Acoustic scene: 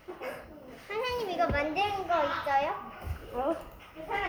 crowded indoor